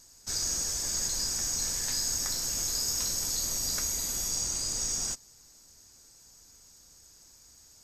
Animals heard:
Buff-throated Woodcreeper